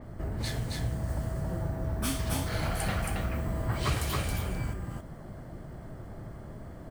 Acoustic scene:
subway